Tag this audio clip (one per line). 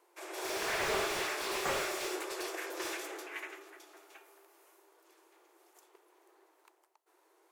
Ghent
SonicSnap
Stadspoortschool